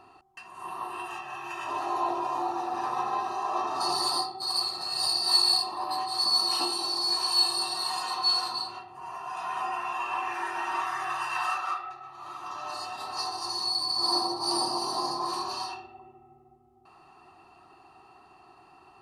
Contact Mic - Metal on Metal 2
A set of keys being scraped against a metal gate recorded with a contact mic